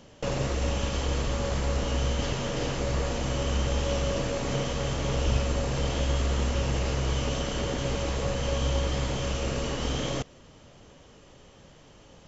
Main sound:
fan